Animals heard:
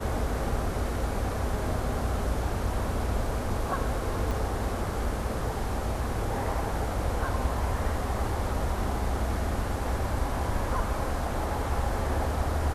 Canada Goose